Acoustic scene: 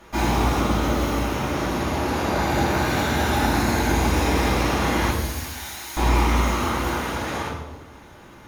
street